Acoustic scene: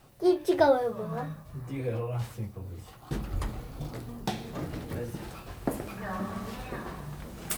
elevator